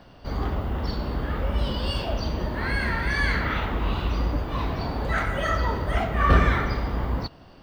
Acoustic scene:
residential area